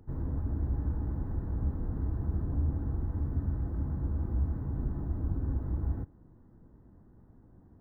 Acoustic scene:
car